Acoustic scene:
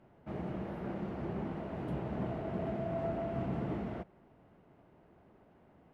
subway